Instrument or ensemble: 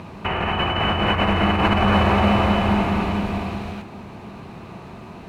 grand piano